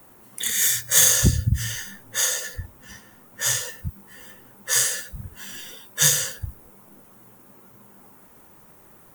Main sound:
sigh